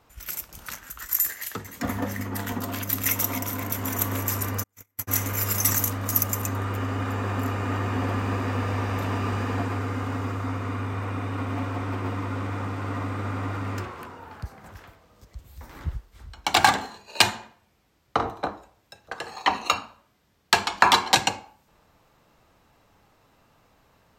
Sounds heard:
cutlery dishes, keychain, microwave